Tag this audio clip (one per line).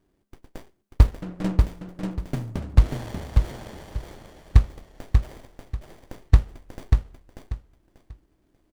drum
loops
reggae